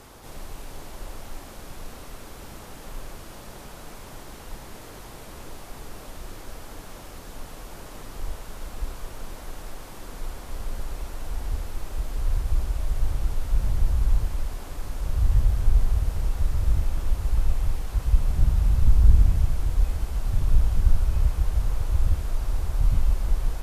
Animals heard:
Red-breasted Nuthatch